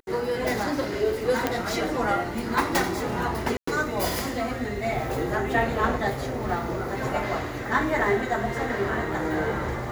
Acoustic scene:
cafe